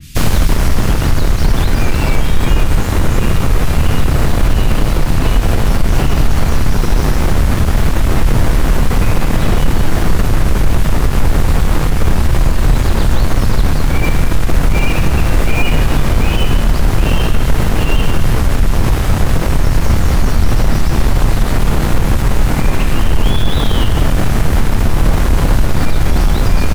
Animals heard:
Blackburnian Warbler, Blue Jay, Canada Warbler, Nashville Warbler, Olive-sided Flycatcher, Swainson's Thrush